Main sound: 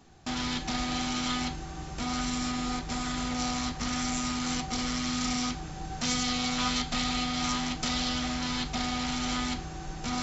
slide rail